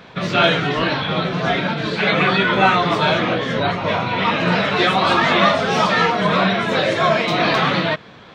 noisy cambridge pub
I needed the sound of a busy pub that was noisy enough that people were shouting to each other. This was recorded in a busy Cambridge pub, UK, on a cold Saturday night in January.